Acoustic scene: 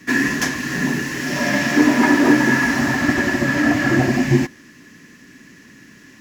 restroom